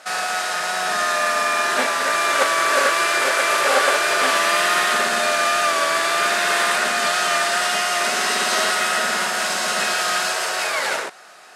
Chainsaw Stihl MSA 200 C
Cutting big piece of wood with the battery powered chainsaw from Stihl.
chainsaw, battery, battery-powered, electric, stihl, kettensaege, wood